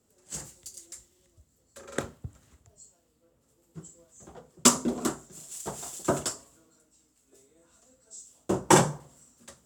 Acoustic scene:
kitchen